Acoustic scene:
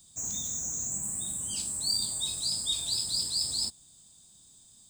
park